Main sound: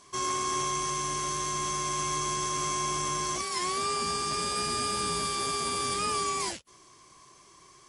airplane